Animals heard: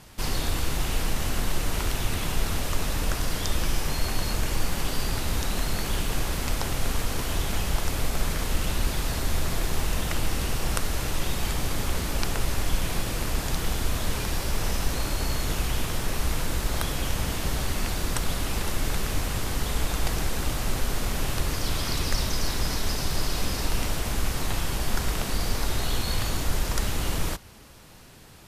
Black-throated Green Warbler, Eastern Wood pewee, Ovenbird, Red-eyed Vireo